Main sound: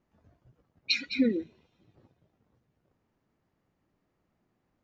throat clearing